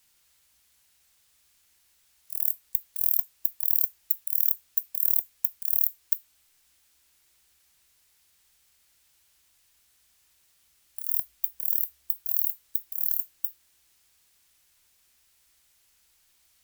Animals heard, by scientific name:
Barbitistes ocskayi